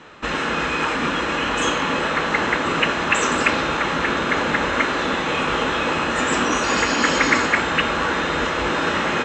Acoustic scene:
park